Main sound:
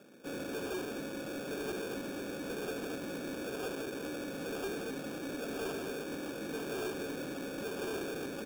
slide rail